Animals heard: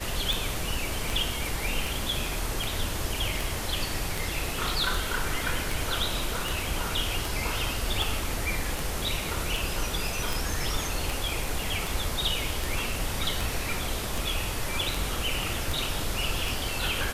American Robin, Common Raven, Hermit Warbler